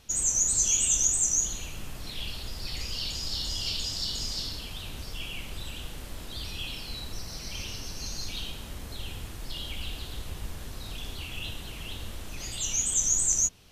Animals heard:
Black-and-white Warbler, Black-throated Blue Warbler, Ovenbird, Red-eyed Vireo